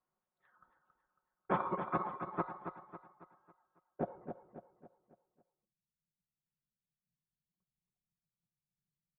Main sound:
cough